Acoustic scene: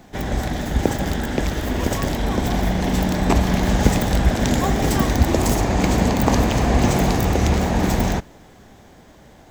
street